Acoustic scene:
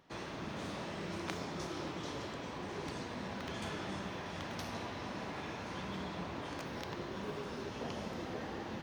crowded indoor